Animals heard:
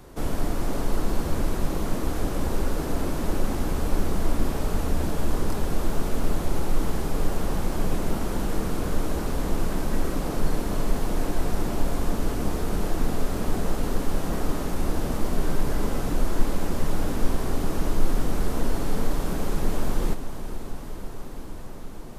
Black-throated Green Warbler